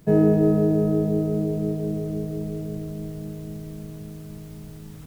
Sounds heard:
acoustic guitar, strum, guitar, plucked string instrument, musical instrument, music